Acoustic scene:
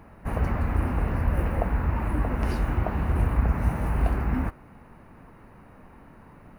residential area